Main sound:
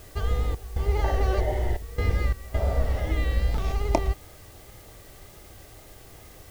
mosquito